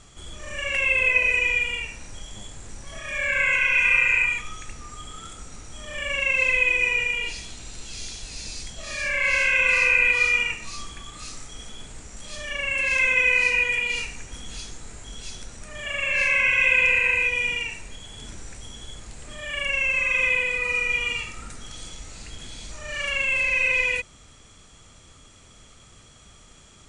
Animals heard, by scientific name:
Physalaemus albonotatus